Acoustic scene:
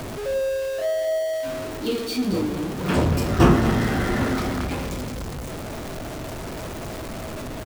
elevator